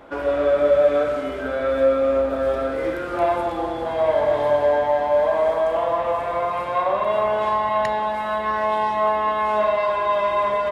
2014/11/22 - Alexandria, Egypt
Muezzin call from a close street.
Pedestrians. Traffic.
Beginning missing.
ORTF Couple
Call, Muezzin